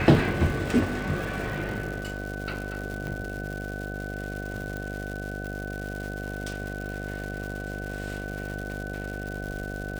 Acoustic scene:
elevator